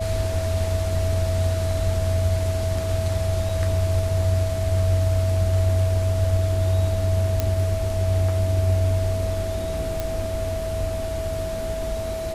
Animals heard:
Eastern Wood-Pewee